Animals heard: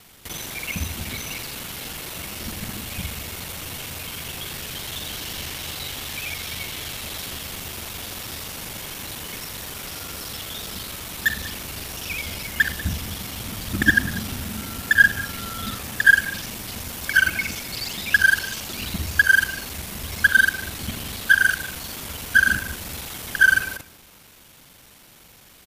Red-fronted Tinkerbird